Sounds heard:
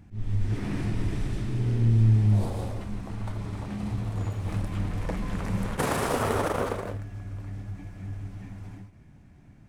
truck, motor vehicle (road), vehicle